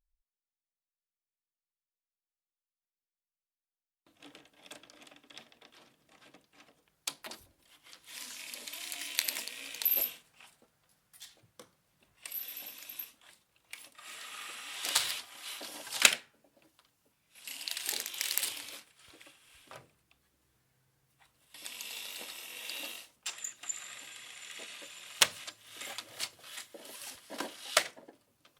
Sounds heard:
footsteps, window open close